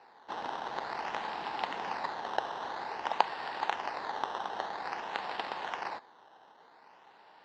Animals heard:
Black-throated Green Warbler